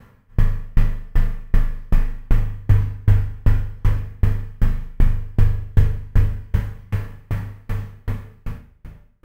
011-Road works (from house)
Blumlein stereo (MKH 30), recorded with AETA 4Minx in november with a the door slightly opened; unedited
clock, indoor, low, motor, road, rumble, Works